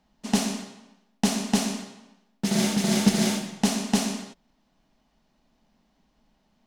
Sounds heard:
snare drum, drum, percussion, musical instrument, music